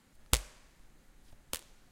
016 folder elastic band
This noise is a recording of the sound you make when you open a folder with elastic bands in a corridor from tallers from UPF campus in Barcelona.
It was recorded using a Zoom H4 and it was edited with a fade in and out effect.